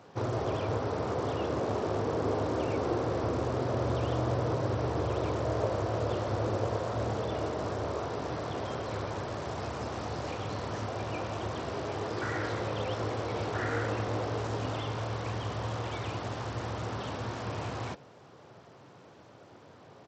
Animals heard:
Red-bellied Woodpecker, Red-eyed Vireo